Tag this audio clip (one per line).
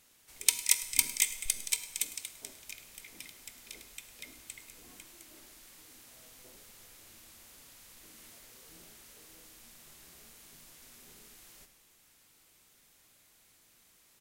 clock
machine
tick-tock
tic-tac
time